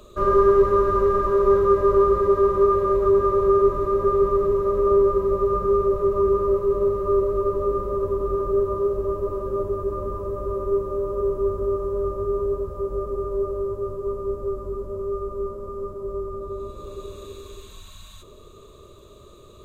ambience 01 black
Sound 1/4, the lowest note - thus black, of my epic ambience pack.
Created in Audacity by recording 4 strings of a violine, slowing down tempo, boosting bass frequencies with an equalizer and finally paulstretch. Silence has been truncated and endings are faded.
ambiance, ambience, ambient, atmos, atmosphere, deaf, dramatic, drone, numb, soundscape, space, speechless, suspense, tension, thrill